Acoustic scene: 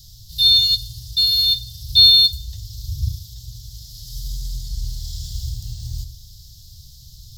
residential area